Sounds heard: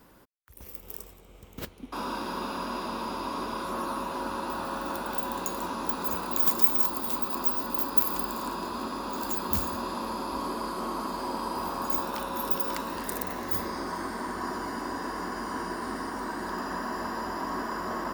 keychain, vacuum cleaner